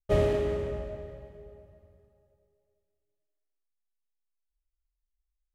Game Reward
Designed sound meant to work as a game item pick up, bonus or reward feedback.
up, reward, pick, item, pick-up, jackpot, win, level-up, game, check-point, checkpoint